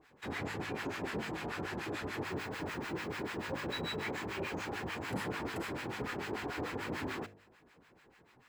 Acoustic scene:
subway station